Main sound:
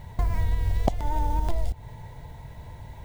mosquito